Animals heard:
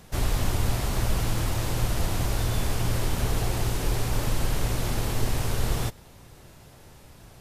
Black-capped Chickadee